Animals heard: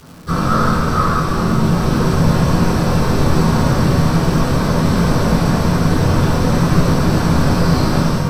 American Crow, Black-throated Blue Warbler